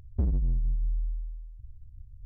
HK sawnOD Fsharp
I made this in max/mxp.
drums, kick, overdriven, one-shot, hit, oneshot, distorted, kick-drum, drum, F-sharp, sample, bass-drum, bass, bassdrum, percussion, saw